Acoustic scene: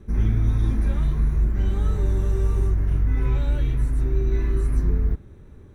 car